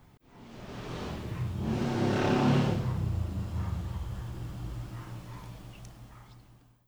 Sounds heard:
motorcycle, motor vehicle (road), vehicle